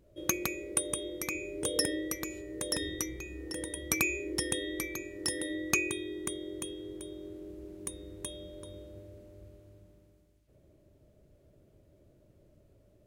baby bell rattle 04
A baby bell/rattle. Recorded using a Zoom H4 on 12 June 2012 in Cluj-Napoca, Romania. High-pass filtered.